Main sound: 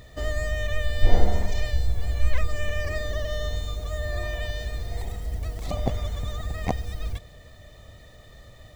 mosquito